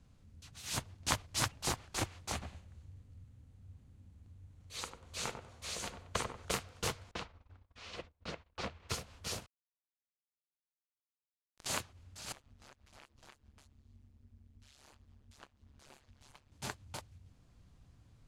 Brushing off a down/nylon jacket, as if dusting snow (or rain or dust) off of someone's shoulders. Could be used for many different swishing noises.
Recorded with stereo NT1a mics in a soundbooth. Volume boosted in Audacity. No other effects.